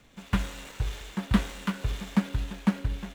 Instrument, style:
drum kit, rock